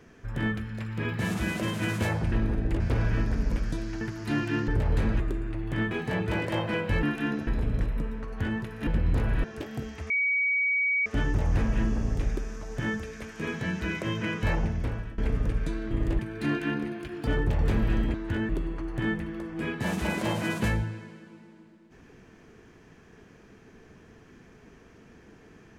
waiting 57sec
exclusively done with logic pro.. main sounds used are violins N persian santoor to give that mid-east feel to it.
I named it waiting, coz i feel thats what its use for in a clip where you have a brief intersession ...pondering , contemplating or whatever....
MID-EAST, santoor, Style, violins